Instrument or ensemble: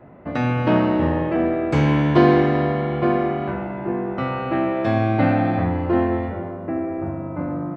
solo piano